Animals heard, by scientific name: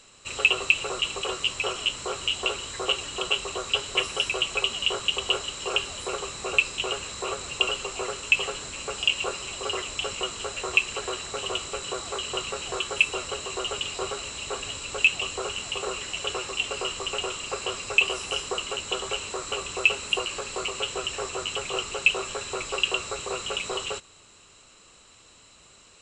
Boana faber, Sphaenorhynchus surdus